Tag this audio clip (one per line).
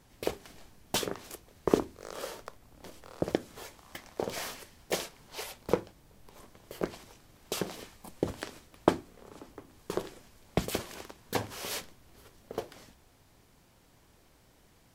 footstep
footsteps
step
steps
walk
walking